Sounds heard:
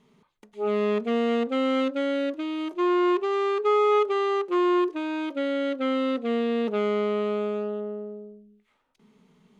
wind instrument and woodwind instrument, musical instrument, music